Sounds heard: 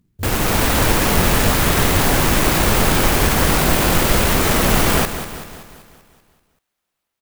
bowed string instrument, musical instrument, music